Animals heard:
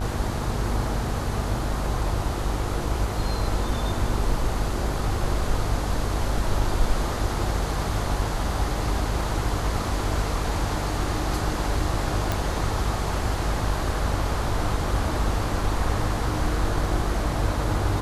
Black-capped Chickadee